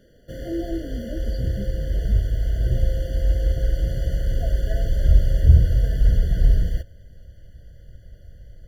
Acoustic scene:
bus